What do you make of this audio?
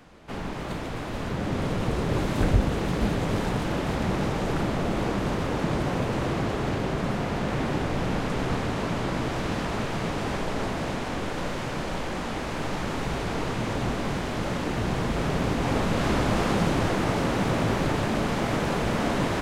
Roaring Ocean
Recorded with two stereo mics. An MS rig consisting of a Sennheiser 416 paired with a MKH-30, with this i recorded a distant atmos. I also had a Rode NT4 for a closer perspective. I synced up the two tracks and mixed using Reaper.